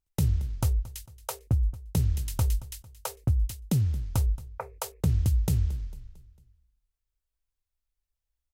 Slow zouk drum beat loop